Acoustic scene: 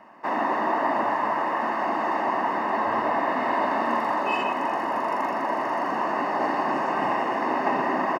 street